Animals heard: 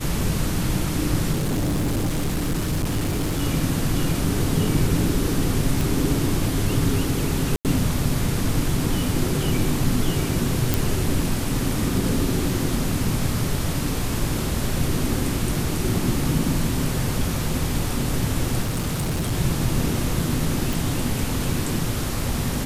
American Robin